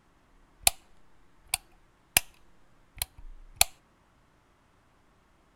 swihtches de luz electricas on off
on
off encendido apagado de interruptores de bombillos
button, click, hi-tech, off, press, switch